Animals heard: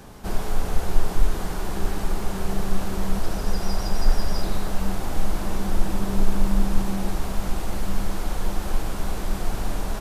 Yellow-rumped Warbler